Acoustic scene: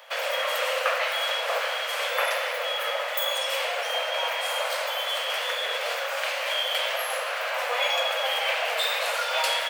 subway station